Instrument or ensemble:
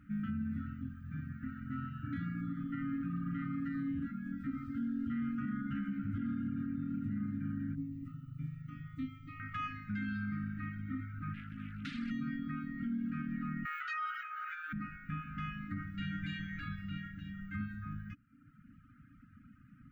solo piano